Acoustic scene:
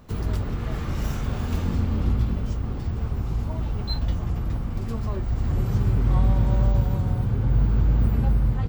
bus